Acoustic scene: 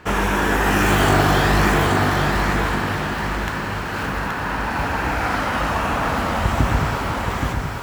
street